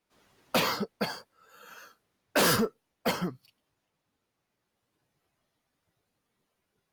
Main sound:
cough